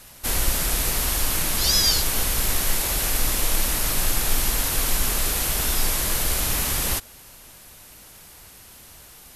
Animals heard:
Hawaii Amakihi